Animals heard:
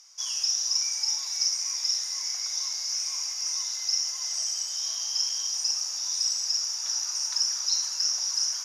Purple-throated Fruitcrow, Ringed Antpipit, Ringed Woodpecker, Rufous-capped Antthrush, Thrush-like Wren